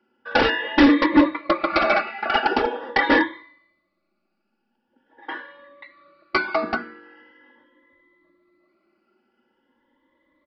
clattering metal objects